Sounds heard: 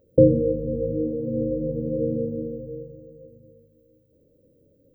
organ, keyboard (musical), musical instrument, music